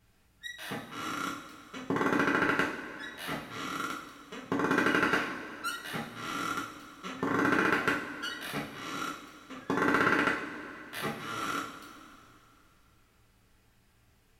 creaking rockingchair 1
The sound of a creaky rocking chair
chair, creaky, creaky-rocking-chair, furniture, rocking-chair, squeaky